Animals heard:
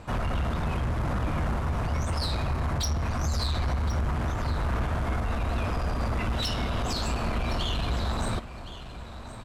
Gray Catbird, Red-winged Blackbird